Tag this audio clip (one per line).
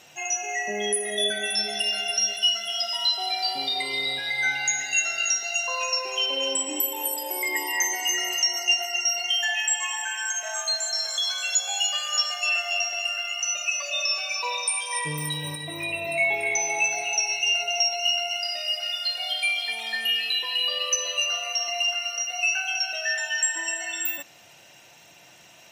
ambience
scary
ambient
horror